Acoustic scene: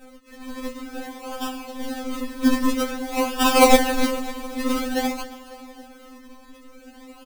elevator